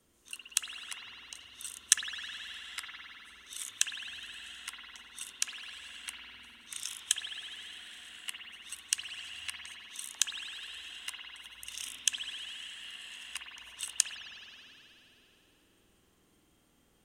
Turning an old telephone dialing disc several times and various numbers. Low frequences filtered to get rid of disturbing street noise. Vivanco EM35, Marantz PMD671.